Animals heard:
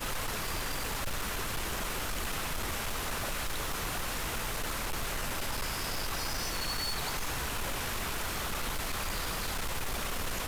Black-throated Green Warbler, Ovenbird